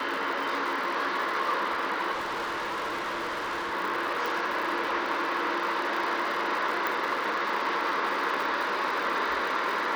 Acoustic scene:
street